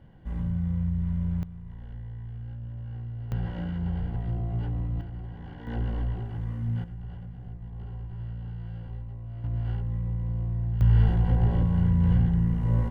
Ambience Sinister Electric Cello Loop 03
An electric cello ambience sound to be used in sci-fi games, or similar futuristic sounding games. Useful for establishing a mystical musical background atmosphere for building up suspense while the main character is exploring dangerous territory.